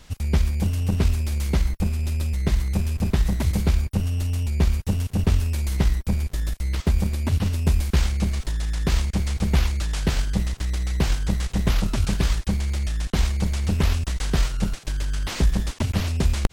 This is an 8-bit music loop made with Famitracker using the Triangle, Noise, and DPCM channel.